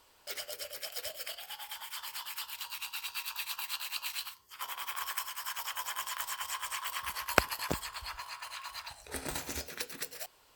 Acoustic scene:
restroom